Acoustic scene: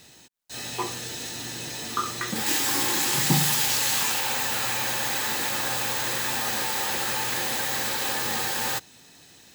restroom